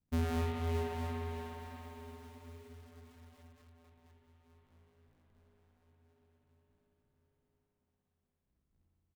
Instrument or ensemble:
harpsichord